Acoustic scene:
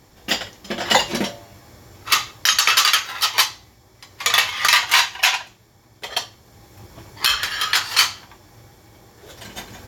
kitchen